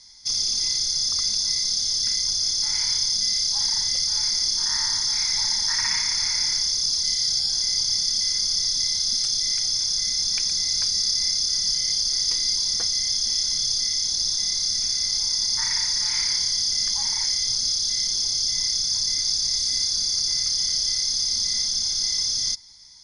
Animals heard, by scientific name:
Boana albopunctata